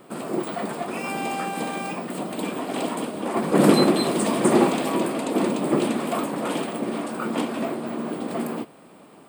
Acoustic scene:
bus